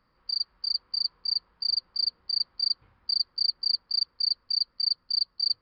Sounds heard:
cricket, insect, wild animals, animal